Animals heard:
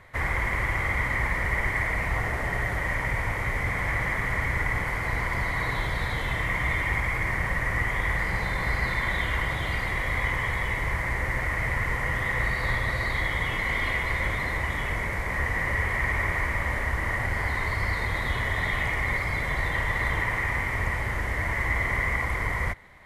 Veery